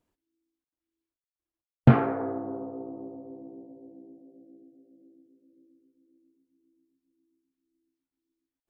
timpano, 64 cm diameter, tuned approximately to C#.
played with a yarn mallet, about 3/4 of the distance from the center to the edge of the drum head (nearer the edge).
drum, drums, flickr, hit, percussion, timpani